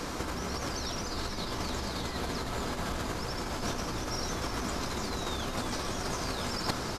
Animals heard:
Rufous-collared Sparrow